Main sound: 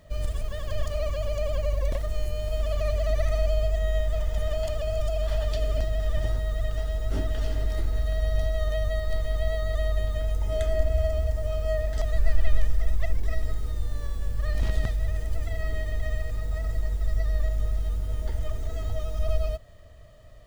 mosquito